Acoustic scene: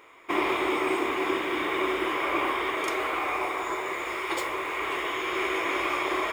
car